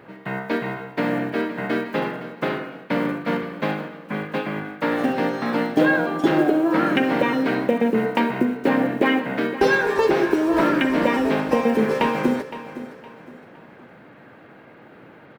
Happy Tune
tv, advertising, commercial